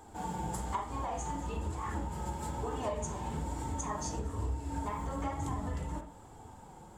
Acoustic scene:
subway